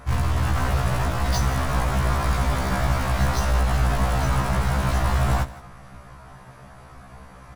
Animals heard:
Red-winged Blackbird